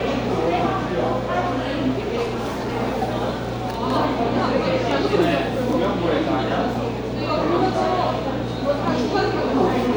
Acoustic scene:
crowded indoor